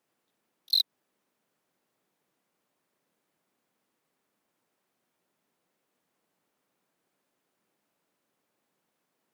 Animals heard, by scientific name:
Eugryllodes pipiens